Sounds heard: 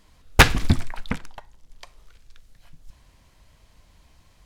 splash and splatter, liquid